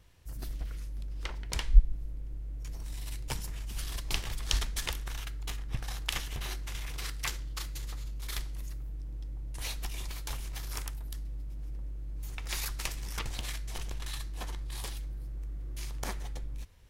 Paper cutting
Paper being cut by scissors in an office.